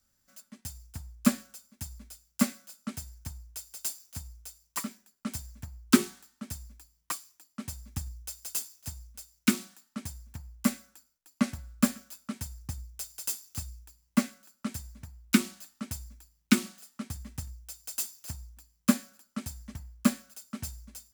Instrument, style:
drum kit, neworleans